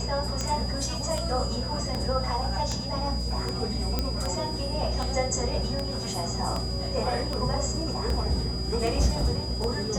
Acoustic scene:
subway